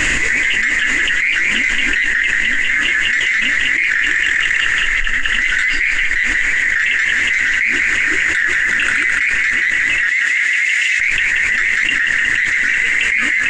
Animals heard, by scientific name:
Boana bischoffi, Dendropsophus minutus, Leptodactylus latrans, Sphaenorhynchus surdus